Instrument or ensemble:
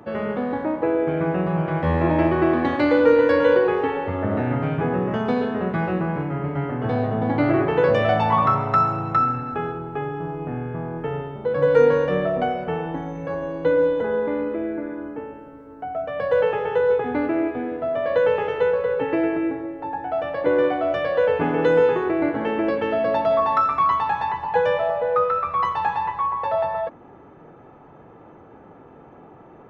solo piano